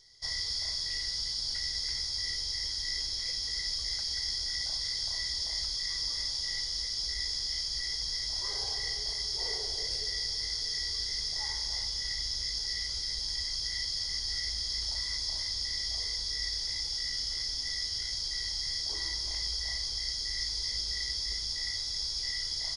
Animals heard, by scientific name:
Boana lundii